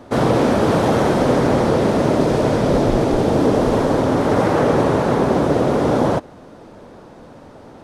08.Abereiddy-Beach
Recording on a pebble beach in Pembrokshire.
sea, pebble-beach, waves, field-recording